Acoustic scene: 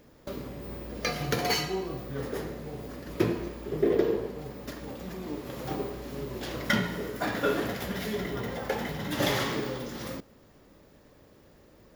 cafe